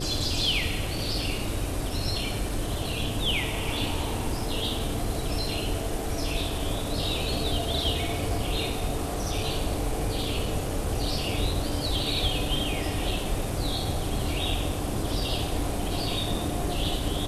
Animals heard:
Ovenbird, Red-eyed Vireo, Veery